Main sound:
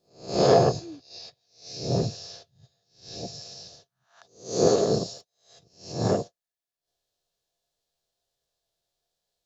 sigh